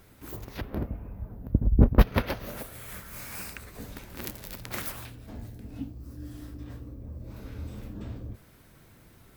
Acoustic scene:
elevator